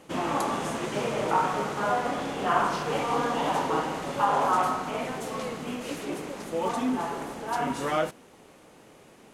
recorded with a olympus LS-11
arrival by train at the station düsseldorf. leaving the train and walking through the station